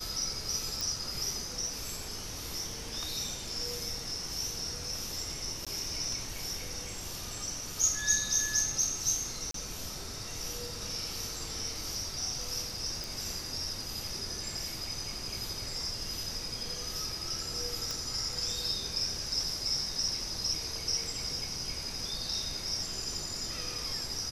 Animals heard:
Black Caracara, Great Antshrike, Piratic Flycatcher, Streaked Xenops, Thrush-like Wren, Undulated Tinamou, White-winged Becard